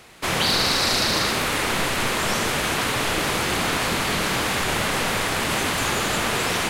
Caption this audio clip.
Bear James Park
Set up my Zoom H4n between a river and a stream on a Spring morning in June.